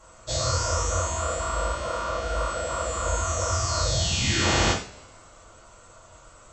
Random noise generator.